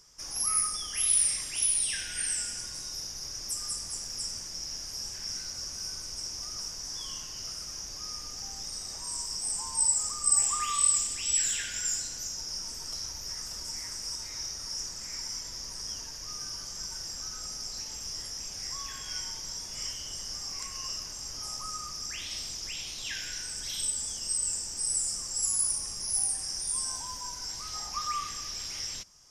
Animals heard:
Black-spotted Bare-eye, Collared Trogon, Gray Antbird, Screaming Piha, Thrush-like Wren